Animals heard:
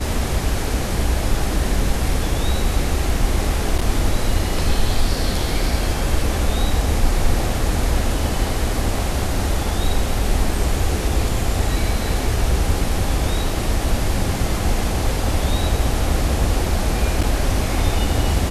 Common Yellowthroat, Eastern Wood-Pewee, Wood Thrush